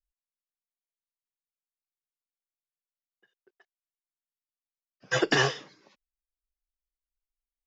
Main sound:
cough